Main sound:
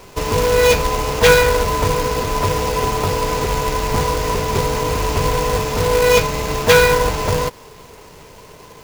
slide rail